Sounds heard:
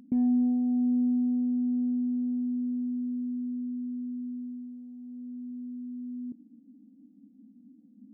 bass guitar, guitar, plucked string instrument, musical instrument, music